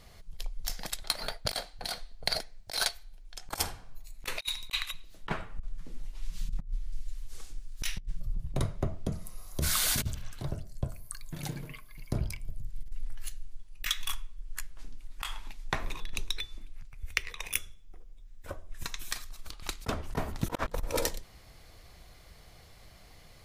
Coffee Moka
coffee-machine, home, machine, nespresso